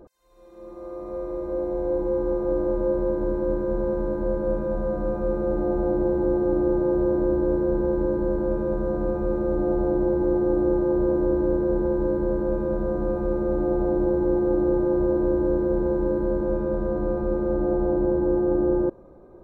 I made this by taking "Synth Lead 1", and then adding a lot of reverb to it in Audacity, thus having a lot of feedback. (I think it's feedback?)
digital, sinister, film, terrifying, drama, sci-fi, horrifying, terror, horror, suspense, thrill, scary, spooky, noise, dark, ambient, fx, soundesign, drone, electronic, haunted, creepy, fear, sound-design, weird, atmosphere, effect